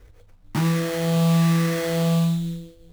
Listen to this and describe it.
Part of the Good-sounds dataset of monophonic instrumental sounds.
instrument::cello
note::E
octave::3
midi note::40
good-sounds-id::4281